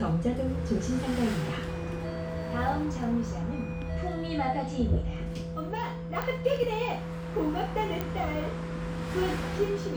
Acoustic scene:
bus